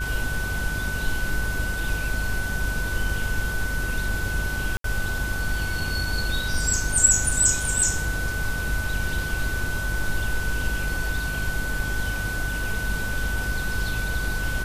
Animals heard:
Black-throated Green Warbler, Blackburnian Warbler, Ovenbird, Red-eyed Vireo